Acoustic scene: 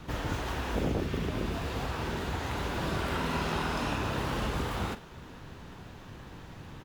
residential area